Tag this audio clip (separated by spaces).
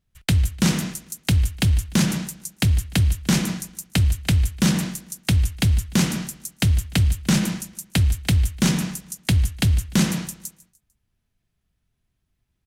80s 90bpm 90s beastie beat boys cassette drum hiphop lo-fi lofi loop rap tape